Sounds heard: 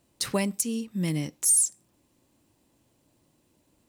female speech and woman speaking, speech, human voice